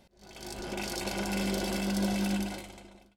Dragging a bench
field-recording, metallic, reverberation